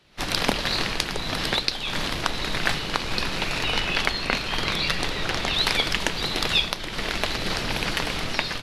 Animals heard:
Red-billed Leiothrix